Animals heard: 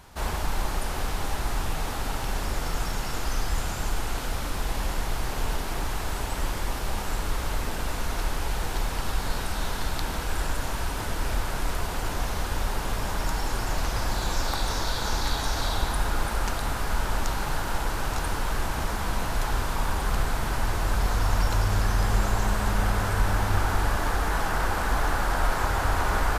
Blackburnian Warbler, Ovenbird